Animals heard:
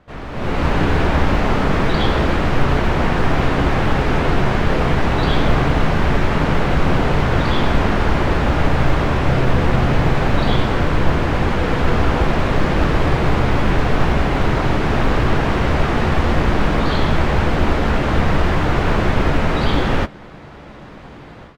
Yellow-bellied Flycatcher